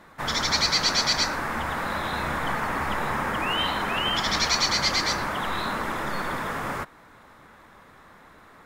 Recorded with Zoom H2 at 7:30 am. Near street-noice with several birds